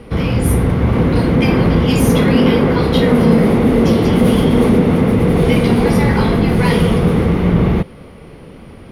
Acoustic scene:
subway